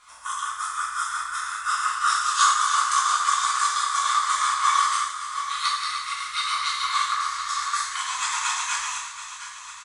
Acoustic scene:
restroom